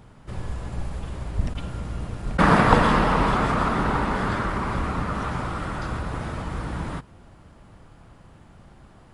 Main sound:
rooster crow